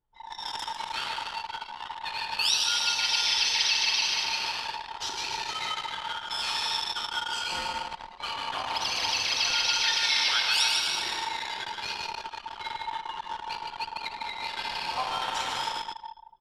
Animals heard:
Apapane, Hawaii Amakihi, Iiwi, Omao